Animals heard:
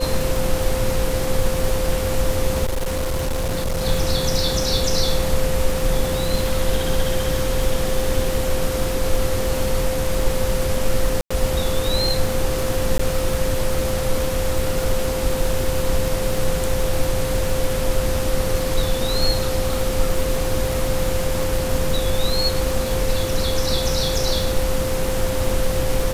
American Crow, Eastern Wood pewee, Hairy Woodpecker, Ovenbird